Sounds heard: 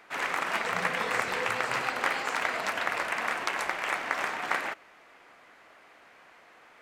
applause, crowd, human group actions